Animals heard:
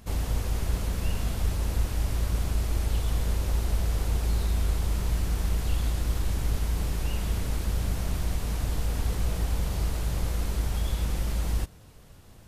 Blue-headed Vireo